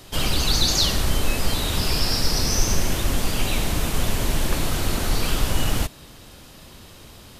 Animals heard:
Black-throated Blue Warbler, Chestnut-sided Warbler, Red-eyed Vireo